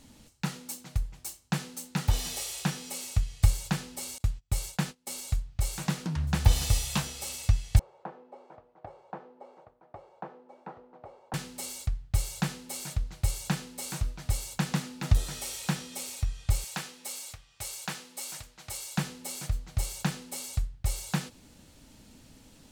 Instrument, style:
drum kit, jazz